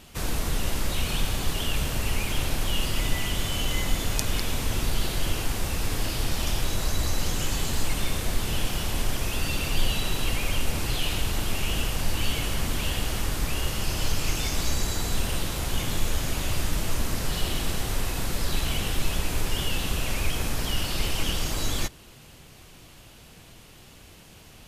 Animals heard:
Black-throated Green Warbler, Blackburnian Warbler, Great Crested Flycatcher, Hermit Thrush, Red-eyed Vireo, Scarlet Tanager